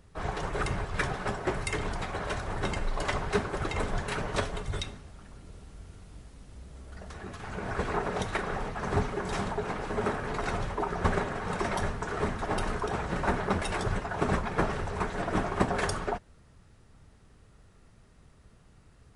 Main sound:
washing machine